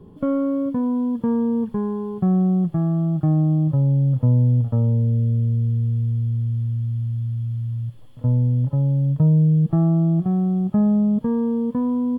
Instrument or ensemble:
electric guitar